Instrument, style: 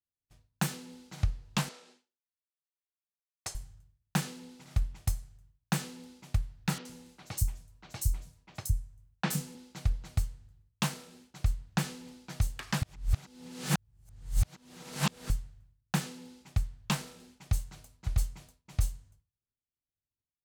drum kit, hiphop